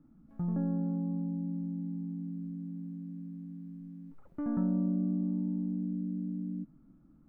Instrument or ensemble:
electric guitar